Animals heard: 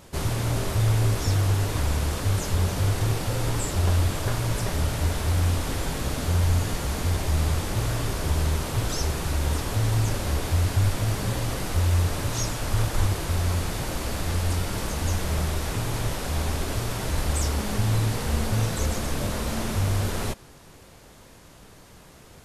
Chestnut-capped Brushfinch, unidentified bird